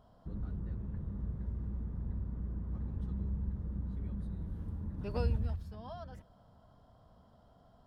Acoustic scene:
car